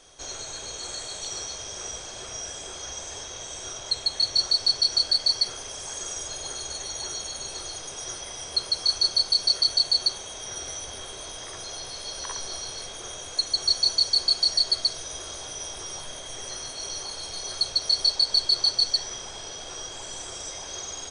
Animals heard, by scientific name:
Leptodactylus notoaktites